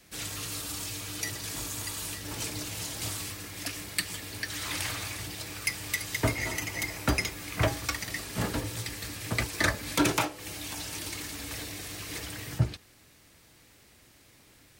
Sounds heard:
cutlery dishes, microwave, running water